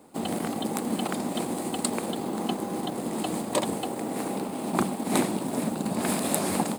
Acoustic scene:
car